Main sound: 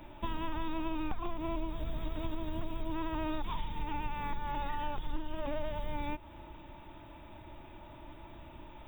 mosquito